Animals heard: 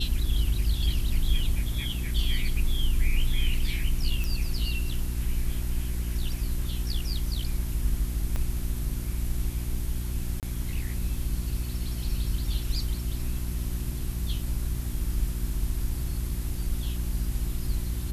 Eurasian Skylark, Hawaii Amakihi, Red-billed Leiothrix